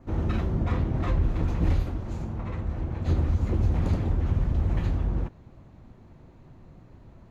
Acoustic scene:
bus